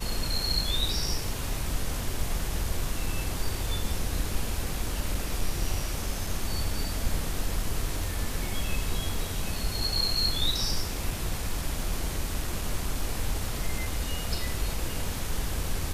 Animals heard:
Black-throated Green Warbler, Hermit Thrush